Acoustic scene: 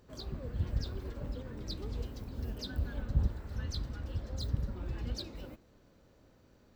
park